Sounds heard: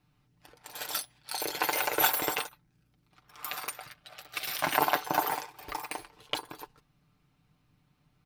tools